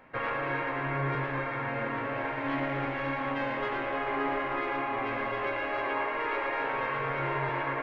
warm fanfares. ambient trumpets.